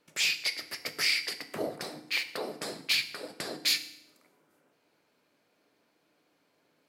Just a voiced drum pattern I did while testing a microphone. It came out better than I expected.
If you can find a use for it, go nuts.